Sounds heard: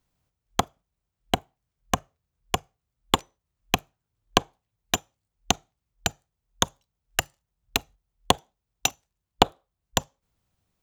wood